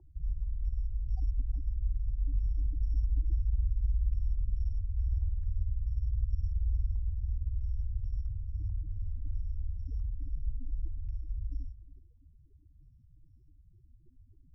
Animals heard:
Hawaii Amakihi